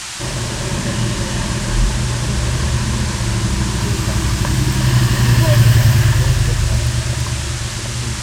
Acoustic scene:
residential area